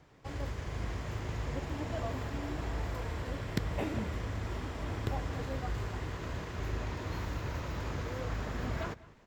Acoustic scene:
residential area